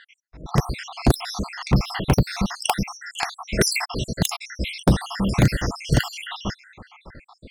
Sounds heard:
tap